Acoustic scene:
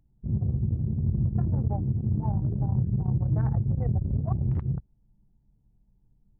car